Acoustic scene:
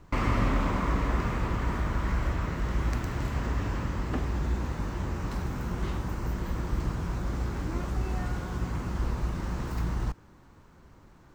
residential area